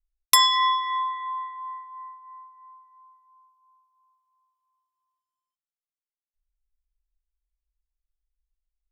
Wine Glass Clink
Wine glass struck with metal spoon
clink, clinking, collide, empty, glass, ringing, toast, wine